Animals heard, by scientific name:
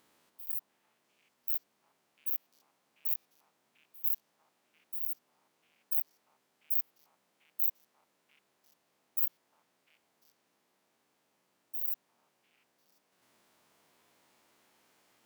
Phaneroptera nana